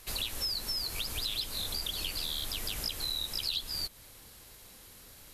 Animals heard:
Eurasian Skylark